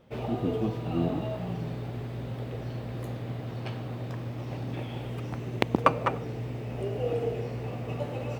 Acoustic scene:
restaurant